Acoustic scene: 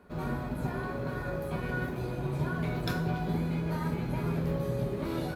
cafe